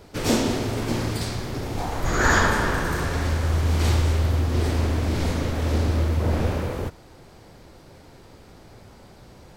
ambient recording of the stairwell off a parking garage in the city center of leipzig/germany. the doors to the parking deck are opened and shut twice, then the elevator is called down.this file is part of the sample pack "garage"recording was done with a zoom h2 using the internal mics with a 90° angle.
ambient, city, door, echo, elevator, field-recording, garage, hall, indoor, large-room, slam